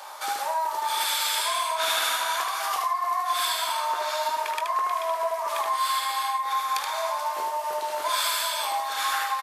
Walking On Snow
Last Night When I went Out For Photography, I Decided To Record The Sound Of My Foots When They Was Sinking In The Snow.
snow, breath, night, winter, sreet, walking